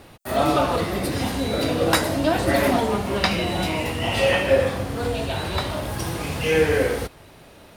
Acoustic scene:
restaurant